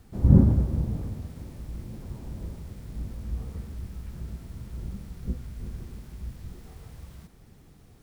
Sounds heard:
thunder, thunderstorm